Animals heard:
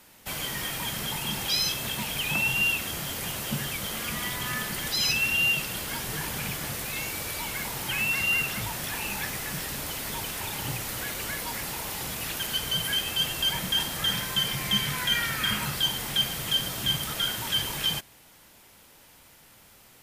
Blue-naped Mousebird, Gray-backed Camaroptera, Nubian Woodpecker